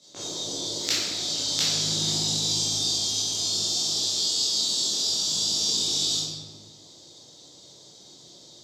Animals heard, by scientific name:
Neotibicen lyricen